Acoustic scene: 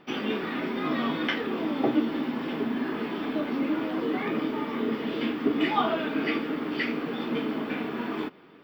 park